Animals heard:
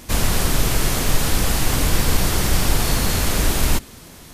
Black-throated Green Warbler